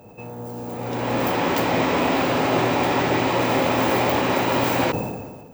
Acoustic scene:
kitchen